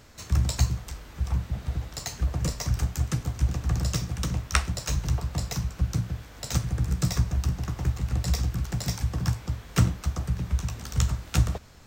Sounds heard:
keyboard typing